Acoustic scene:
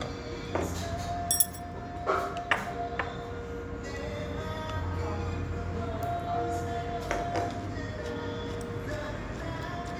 restaurant